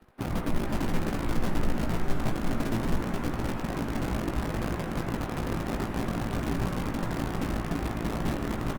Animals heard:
American Pipit